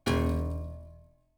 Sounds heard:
piano, keyboard (musical), musical instrument, music